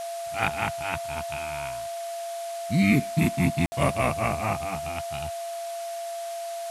Okay, this man really likes to see you suffer. He dips his chip twice!